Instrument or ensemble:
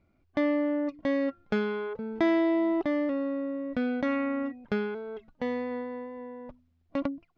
acoustic guitar